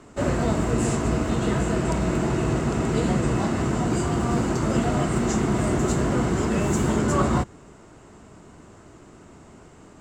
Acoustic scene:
subway